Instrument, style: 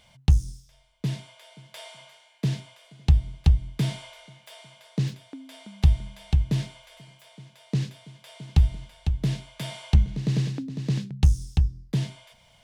drum kit, rock